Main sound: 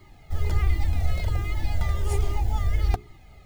mosquito